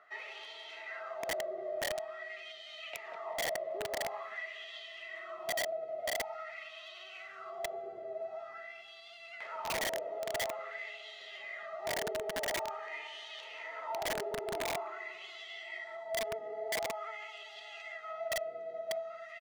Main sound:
mosquito